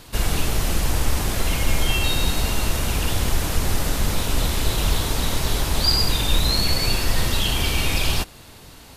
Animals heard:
Eastern Wood pewee, Hermit Thrush, Ovenbird, Scarlet Tanager